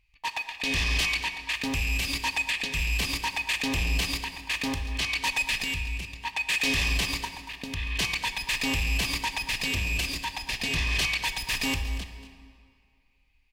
DestructoBreak2 LC 120bpm
breakbeat, distorted